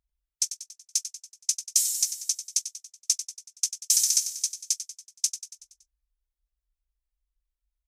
Hi-Hat Loop 5 (112 bpm)
Hi-Hat loop at 112 bpm. Good for hip-hop/rap beats.